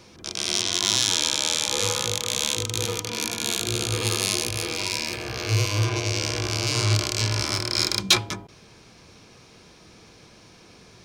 I scrapped a pick down the low E string of an acoustic guitar. Recorded with Rode NTG-2 mic into Zoom H6 Handy Recorder.
scrape, erie, string, horror, guitar, creak, creepy, door